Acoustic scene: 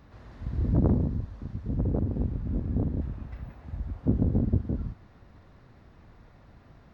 street